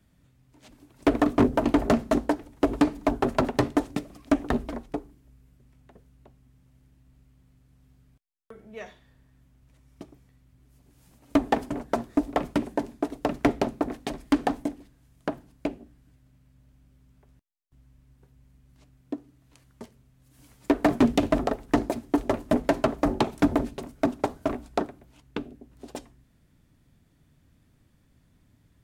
Running Footsteps on Wood Stairs
HIGH VOLUME WARNING. Foley recording of a person running up/down hardwood stairs with sneaker shoes on (specifically Vans).
step, floor, foley, foot, wood, stair, creaky, shoes, squeaking, hardwood, running, stairs, footsteps, shoe, steps, walk, run, feet